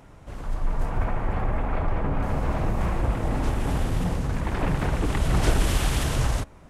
A wave sound fabricated from other sounds:
metal sliding doors, breaking glass and ice falling into water.